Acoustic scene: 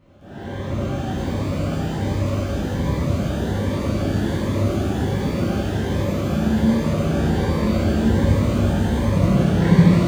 street